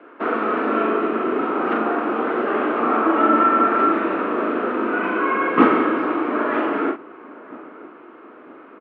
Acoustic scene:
cafe